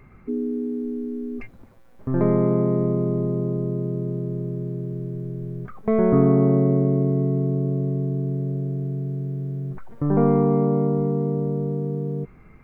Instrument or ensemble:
electric guitar